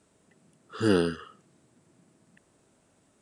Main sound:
sigh